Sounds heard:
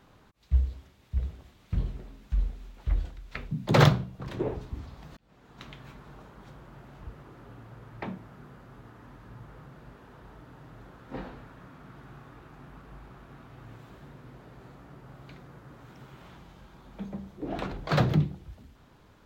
footsteps, window open close